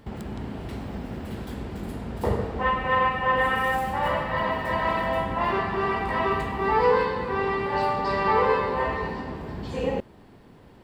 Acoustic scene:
subway station